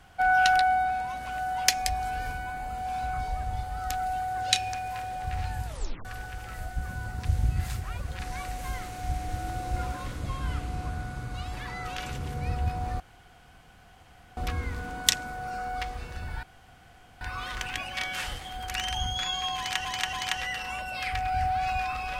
Late summer, 10:00 A.M. on the first Wednesday of the month. Slowly walking past St. Benedict's Elementary between 2nd and 4th. Kids playing as the last tornado siren test of the season goes off at 00:47. as the siren begins, a big empty-sounding truck or school bus goes by. At one point a kid yells tornado. Kids scream. At 02:51 as the siren makes a particularly loud sweep a teacher blows a whistle. Probably means recess is over. My long fiberglass NFB white cane hits various things, the sidewalk, a chain-link fence, light posts, leaves, and the curb at the beginning when I walk on soft ground between 2nd and 3rd where there is no sidewalk. Other traffic along brick streets can be occasionally heard. My mic jostles a bit when I quickly cross 3rd. I end the file a bit before I cross 4th. Recorded with Zoom IQ7 with IPhone SE2020 & Voice Memos, then edited from larger MP4 with Goldwave on the PC.